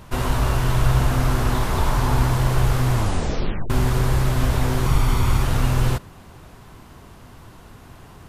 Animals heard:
Tufted Titmouse